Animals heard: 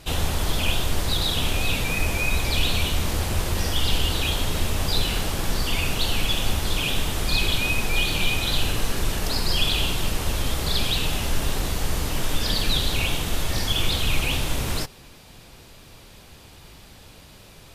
Red-eyed Vireo, Tufted Titmouse